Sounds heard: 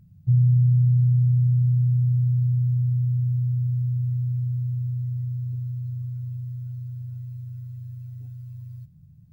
guitar, plucked string instrument, musical instrument, music